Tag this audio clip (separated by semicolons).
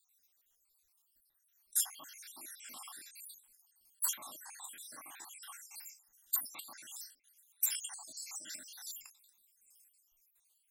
cleaning; house; housework